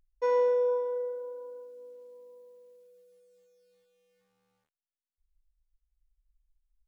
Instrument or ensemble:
dan tranh